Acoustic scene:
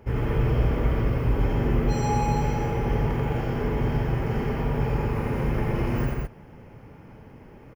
elevator